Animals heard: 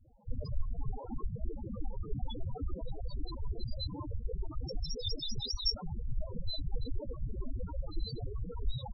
Dusky Flycatcher, MacGillivray's Warbler, Mountain Chickadee